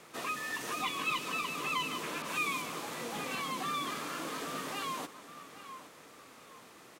20150720 seagull.colony.distant
Longish, nocturnal take of seagulls screeching at some distance near Ringstad, Vesteralen, Norway. Primo EM172 capsules inside widscreens, FEL Microphone Amplifier BMA2, PCM-M10 recorder